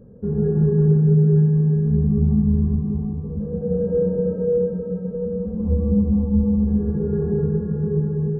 UNEASY BACKGROUND
ATMOSPHERE, EVIL, HORROR, SOUNDTRACK, SPOOKY, SUSPENSE, UNEASY